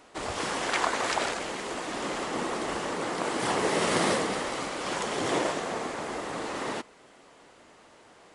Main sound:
waves